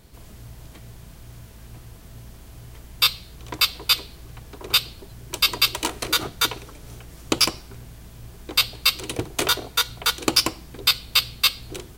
Old electronic game called "Caveman" made by Tomy this specimen was sold at Radio Shack. It's actually not a handheld as it resembles a miniature arcade console mixed with a TRS-80.
electronic, hanheld